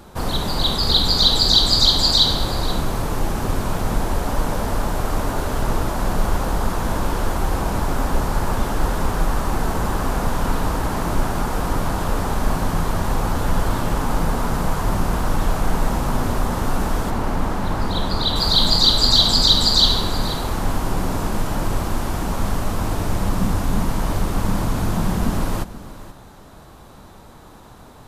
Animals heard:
Ovenbird